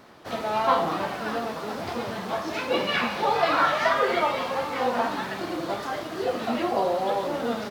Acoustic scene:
park